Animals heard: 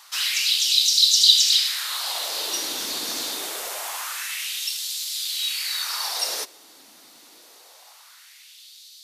Black-throated Blue Warbler, Black-throated Green Warbler, Eastern Chipmunk, Ovenbird, Red-eyed Vireo